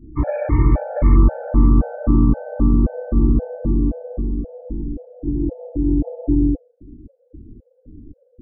ab area atmos
atmospheric drones area 51 with suspense
ambient, atmospheres, drone, evolving, experimental, horror, pad, sound, soundscape